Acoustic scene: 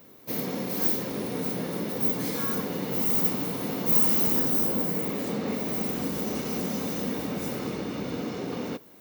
subway